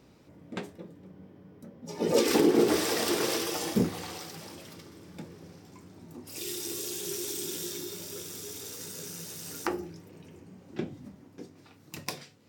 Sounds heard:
footsteps, light switch, running water, toilet flushing